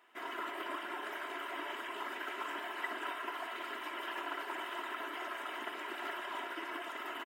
Water Flowing
Water splashing along at a small waterfall in a stream.